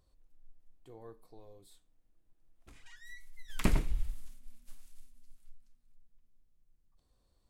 door being shut